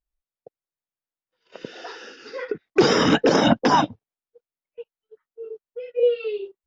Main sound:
cough